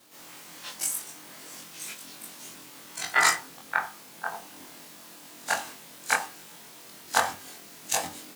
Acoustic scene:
kitchen